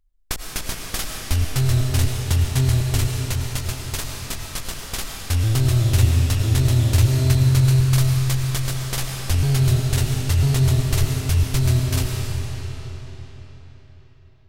A loopable 8bit nes-soundfonted(?)